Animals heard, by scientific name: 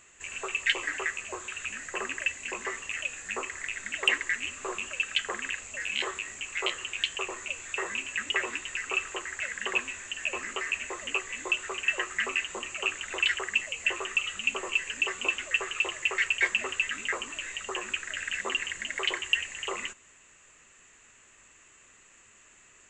Boana bischoffi, Boana faber, Leptodactylus latrans, Sphaenorhynchus surdus